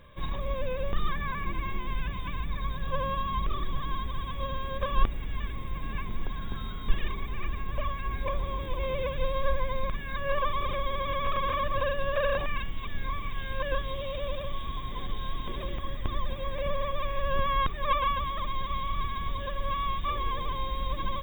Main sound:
mosquito